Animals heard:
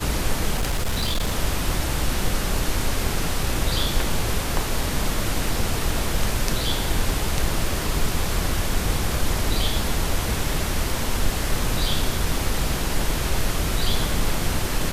Yellow-bellied Flycatcher